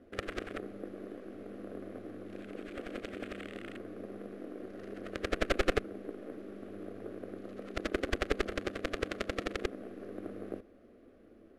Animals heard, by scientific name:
Parnassiana tymphrestos